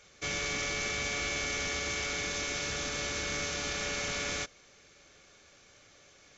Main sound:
pump